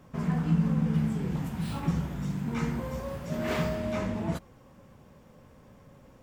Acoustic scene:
cafe